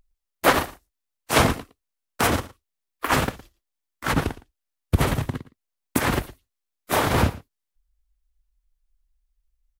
Footsteps Walk (x12)- Moutain Boots - Snow.
Gear : Tascam DR-05